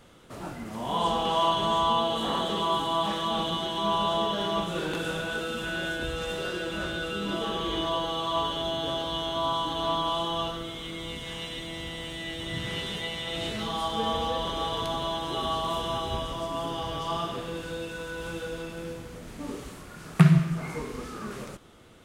Chion-in Temple, Kyoto
Religious services at the ancient Chion-in temple of Jodo-shu (Pure Land Sect) Buddhism, Kyoto, Japan